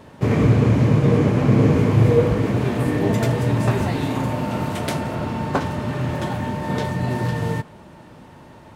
On the Hibiya line travelling from Hiroo to Roppongi on a Saturday afternoon. Subdued ambience. Recorded in May 2008 on a Zoom H4. Unprocessed apart from a low frequency cut.